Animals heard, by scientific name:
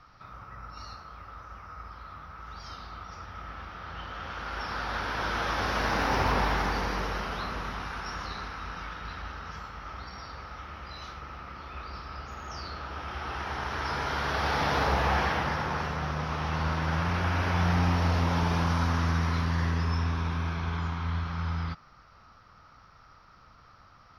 Magicicada septendecim